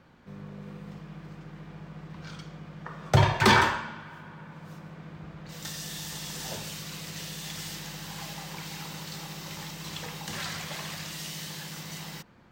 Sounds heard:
cutlery dishes, microwave, running water